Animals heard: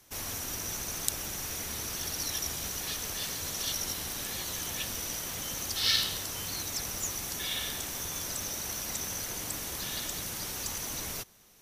Egyptian Goose